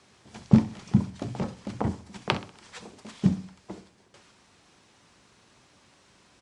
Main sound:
footsteps